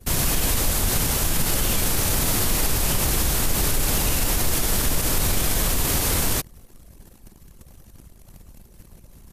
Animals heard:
Red-eyed Vireo